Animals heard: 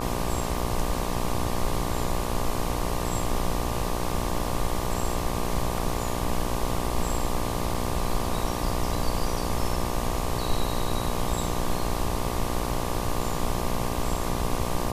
Brown Creeper, Winter Wren